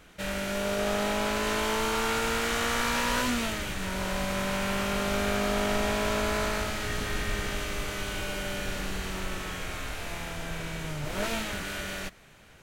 ferrari355underhood4
Ferrari 355 Spider recorded from inside engine compartment with Core Sound Binaural mics > Sony D8 DAT. One mic by intake, one by valve cover. c 1997, somewhere in Chittenden County, Vermont.
ferrari, 355, spider, underhood